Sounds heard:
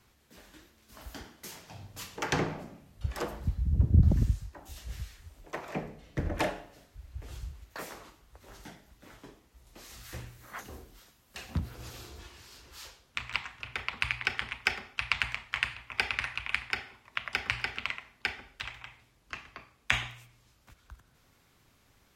door open close, footsteps, keyboard typing